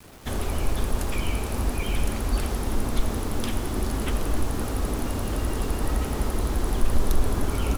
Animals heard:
American Robin, Canada Goose, Common Grackle